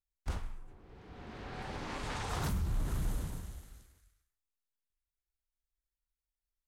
Mage FireBall Skill
Pyroblast, spell, effect, mage, Flamestrike, Blast, flame, Ignite, burn, fire, fireball, burning, Scorch